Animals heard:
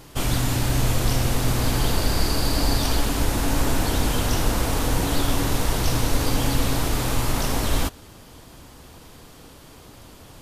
Blackburnian Warbler, Pine Warbler, Red-eyed Vireo, Unknown Mammal